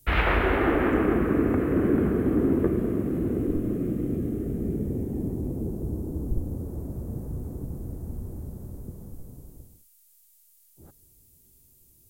rocket launch
2 areas of processed sounds and the original sound (raw)
bang, bomb, boom, explode, explosion, firecrackers, firework, fireworks, hiss, launch, missle, pyrotechnic, rocket, rockets, war